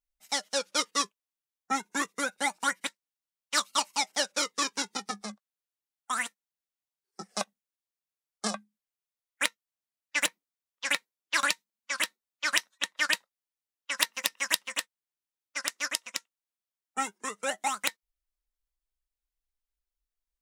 Groan Toy - Short
I recorded my favorite odd groan toy. These are the short slides, some parts have the slap of the whistle hitting the end of the tube. Recorded with my Sennheiser 416 on a Tascam DR-680.
416, dr-680, fast, field, groan, recording, sennheiser, short, slap, slide, tascam, toy